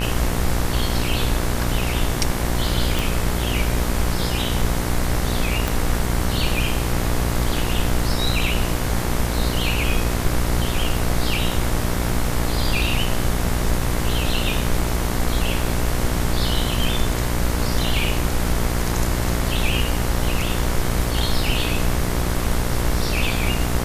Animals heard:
Red-eyed Vireo